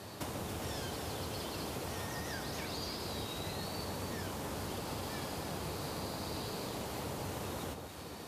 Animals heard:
Blue Jay, Chestnut-sided Warbler, Eastern Wood pewee, Pine Warbler, Veery